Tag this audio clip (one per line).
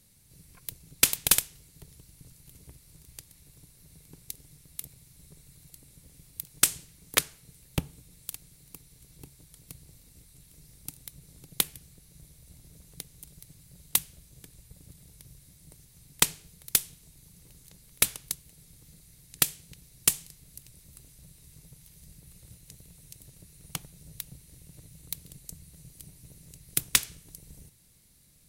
fire
crack
fireplace